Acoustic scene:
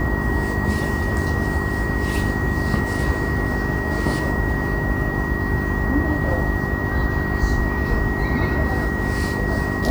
park